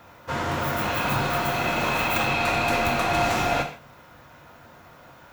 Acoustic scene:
subway